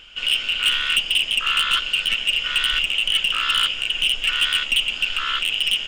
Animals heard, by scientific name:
Leptodactylus latrans, Scinax perereca, Sphaenorhynchus surdus